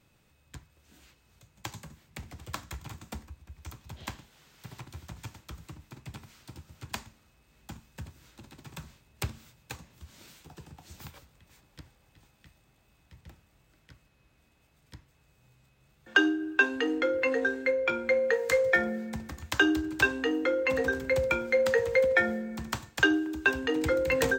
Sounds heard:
keyboard typing, phone ringing